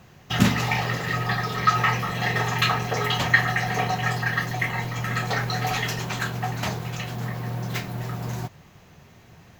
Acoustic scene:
restroom